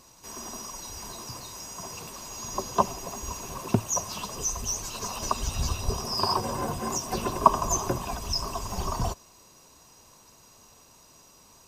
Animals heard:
White-bellied Tit